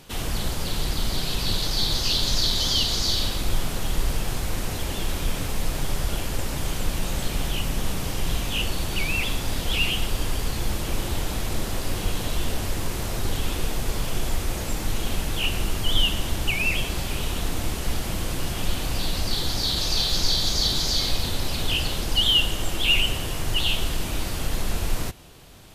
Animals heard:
Ovenbird, Red-eyed Vireo, Scarlet Tanager